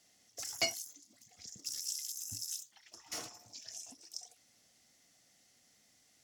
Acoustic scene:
kitchen